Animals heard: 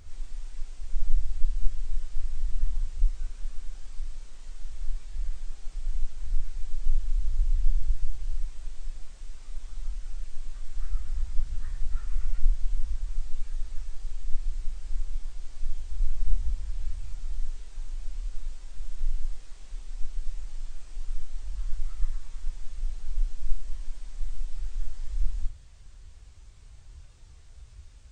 Band-rumped Storm-Petrel